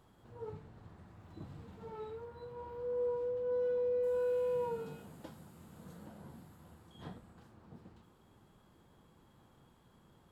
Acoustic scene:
bus